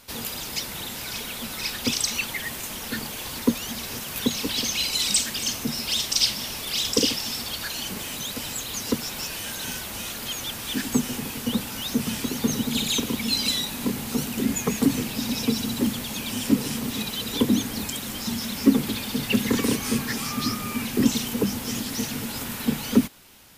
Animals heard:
White-browed Sparrow-Weaver, White-headed Buffalo-Weaver